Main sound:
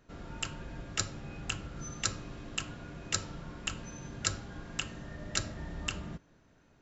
valve